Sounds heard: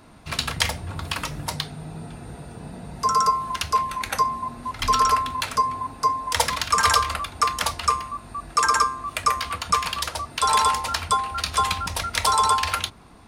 keyboard typing, phone ringing